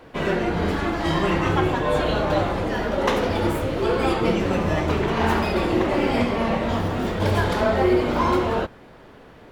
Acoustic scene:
cafe